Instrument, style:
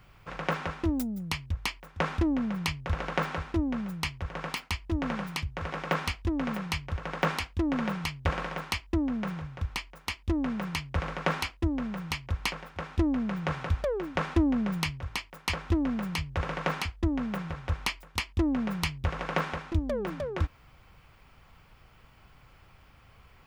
drum kit, latin